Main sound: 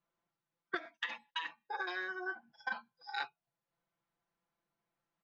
laughter